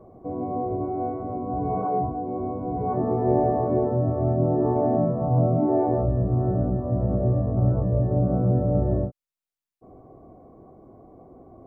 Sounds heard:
organ, keyboard (musical), musical instrument, music